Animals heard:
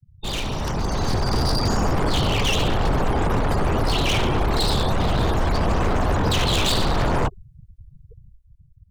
Black-throated Green Warbler, Red-eyed Vireo